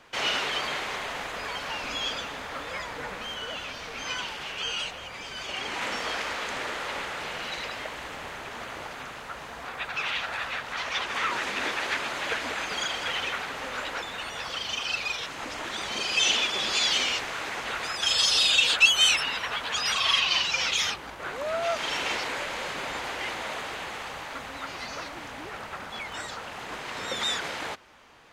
15.02.2014: about 15.00 in Miedzyzdroje. The Baltic coast. Sound of seagulls.
recorded on Martantz PMD661MKII + Shure VP88